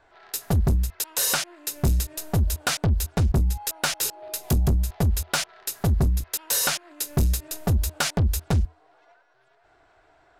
hip hop dub.
This drum loop has a dubby vibe to it
drums, funky, groovy, hop, percs, dance, loop, beat, hip, beats, percussion-loop, drum-loop